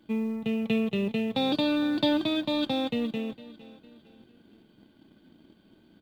electric guitar certainly not the best sample, by can save your life.